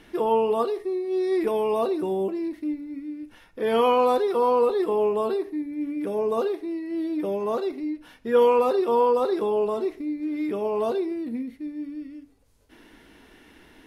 Here is a recording made in Switzerland of my father-in-law yodeling
96KHz24bit/S
Field-recording, Yodel, Astbury, Sing, Man, Switzerland, Yodelling, Yodeler, Vocalize, Singing, Music, Yodlin, Yodels